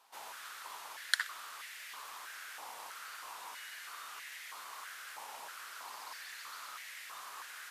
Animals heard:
Hermit Thrush, Ovenbird